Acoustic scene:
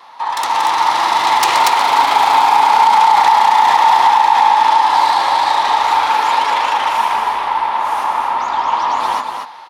residential area